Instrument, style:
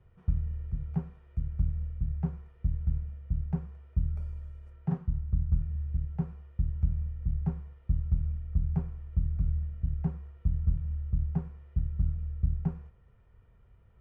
drum kit, rock